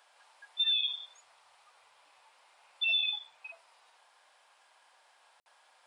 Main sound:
bird chirp